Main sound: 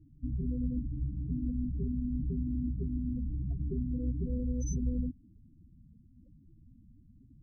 slide rail